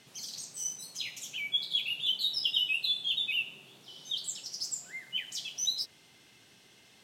birds chirping in a forest
nature, bird, forest-birds, field-recording, bird-chirping, bird-chirp, birdsong, birds, forest